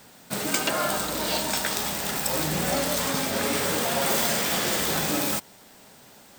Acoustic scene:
restaurant